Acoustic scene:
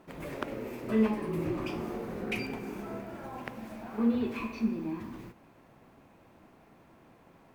elevator